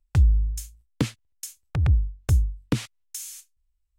Beats recorded from an MFB-503 analog drummachine